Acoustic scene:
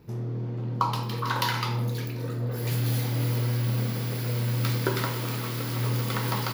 restroom